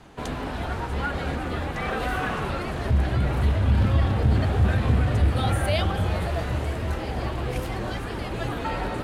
besaton por la educacion 02 - UNI UNA
Besatón por la educación chilena, Plaza de Armas, Santiago de Chile, 6 de Julio 2011.
Cánticos de estudiantes de la USACH.